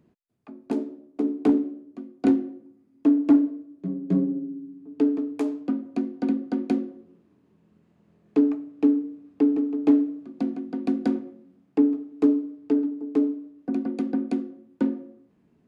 Tokyo - Percussion 5
Playing several drums in a Tokyo drum museum. Some rhythms and single hits. Recorded on a Zoom H4 in May 2008. Light eq and compression added in Ableton Live.
japan, percussion